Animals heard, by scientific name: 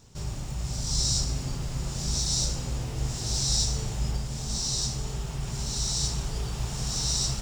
Neotibicen robinsonianus